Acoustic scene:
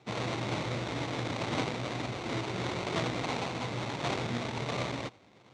crowded indoor